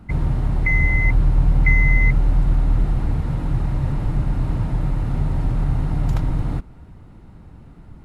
starting honda
Starting up a late model Honda Civic, from inside the passenger compartment. Includes air circulation blower and seatbelt warning beep. Some nice rumbly bass. Recorded on an H4, internal mics, normalized in Goldwave.